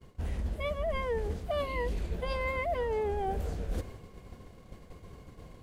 AmCS JH ME27 huhuhuhu
Sound collected at Amsterdam Central Station as part of the Genetic Choir's Loop-Copy-Mutate project
Amsterdam, Meaning